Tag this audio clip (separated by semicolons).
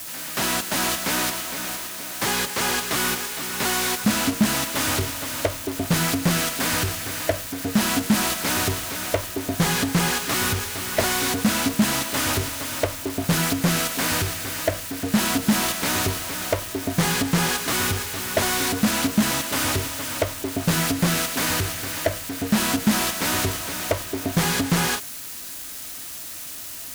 awesome; free; music; sounds